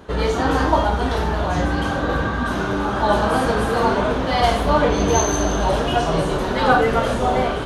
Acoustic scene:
cafe